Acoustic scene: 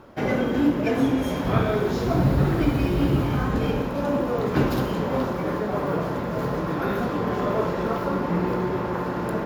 subway station